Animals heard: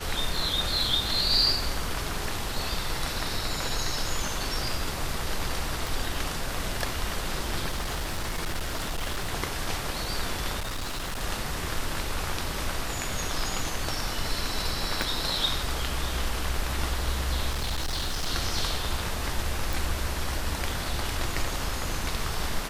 Black-throated Blue Warbler, Brown Creeper, Eastern Wood pewee, Ovenbird, Pine Warbler